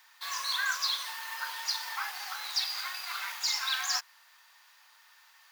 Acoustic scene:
park